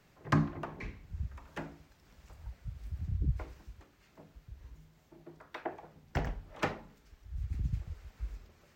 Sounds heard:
door open close, footsteps